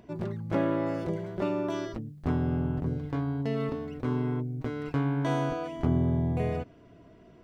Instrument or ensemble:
acoustic guitar